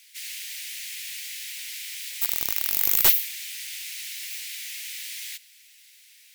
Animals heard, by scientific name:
Poecilimon obesus